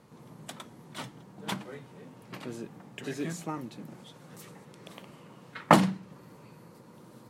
Its a window closing from open position, this is designed to mask a car door closing.
closing, glas, glass, wind, window